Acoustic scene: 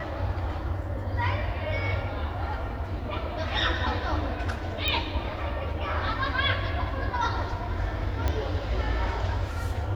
park